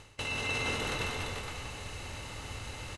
verre brisé broken glass
verre, bris